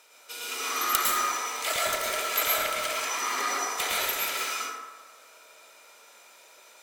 Teletypefax loop
Janky-sounding mechanical device that sounds like an ancient, analog fax machine. Speed it down by half and it is an elevator interior recording.